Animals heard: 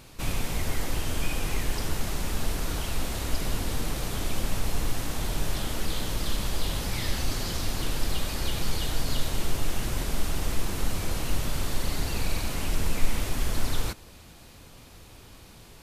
Chestnut-sided Warbler, Ovenbird, Pine Warbler, Rose-breasted Grosbeak, Veery